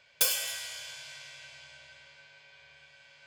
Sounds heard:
hi-hat, cymbal, percussion, musical instrument, music